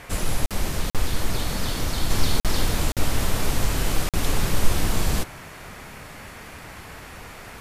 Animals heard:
Blackburnian Warbler, Ovenbird